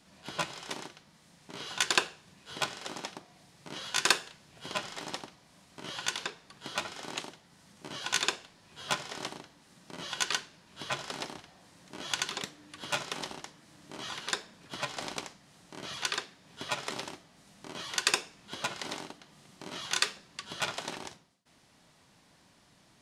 An old rocking chair in movement on the wooden floor of an apartment in Montreal.